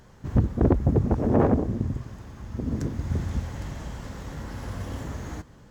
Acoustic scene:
street